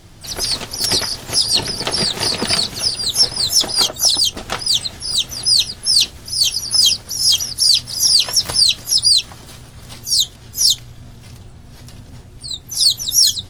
Chicks Chirp2
Bantam chicks chirping, recorded using an Olympus VN-6200PC digital voice recorder. This is an unedited file.
bantam, chick, chirp, peep